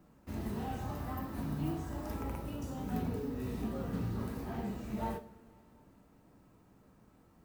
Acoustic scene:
cafe